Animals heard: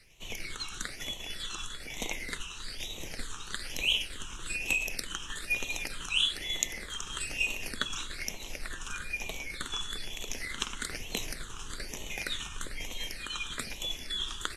Iiwi, Omao